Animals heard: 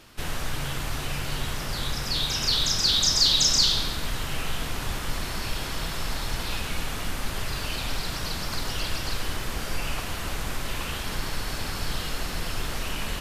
Ovenbird, Pine Warbler, Red-eyed Vireo